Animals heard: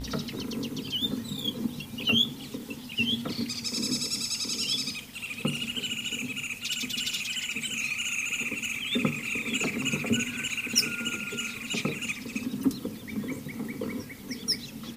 Green Woodhoopoe, Mariqua Sunbird, Red-headed Weaver, Slate-colored Boubou, White-browed Robin-Chat